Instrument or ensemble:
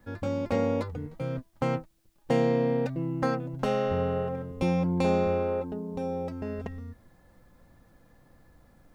acoustic guitar